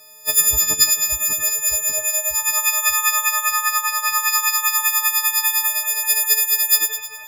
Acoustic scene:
restroom